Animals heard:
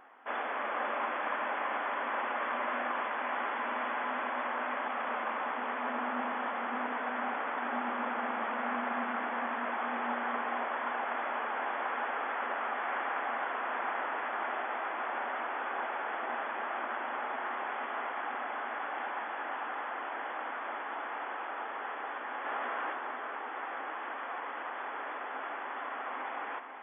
Eastern Towhee